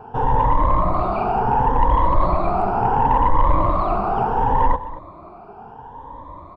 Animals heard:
Blue-headed Vireo, Red-eyed Vireo